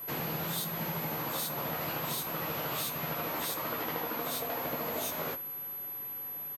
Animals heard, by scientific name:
Dorisiana noriegai